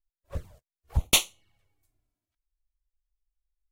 whip (dry)
This whip effect is made up of two elements - the whoosh sound is a USB direct link cable twirled in the air. The Pop is a shortened recording of a BlackCat small firecracker - both recorded with a Sony ECM-99 Stereo microphone to SonyMD. No effects were added, other than to increase the volume, and fade out some of the room noise around the whip sounds.
environmental-sounds-research, field-recording, soundeffect